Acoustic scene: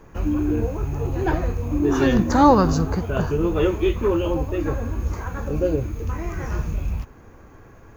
park